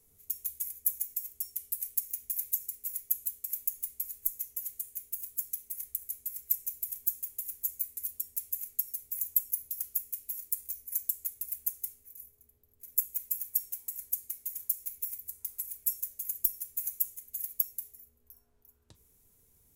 Keys in a key ring used to make samba rhythm.
Recorded with Zoom H5n